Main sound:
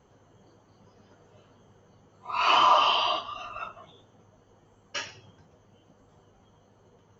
sigh